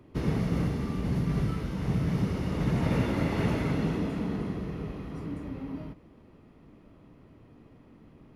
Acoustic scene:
subway station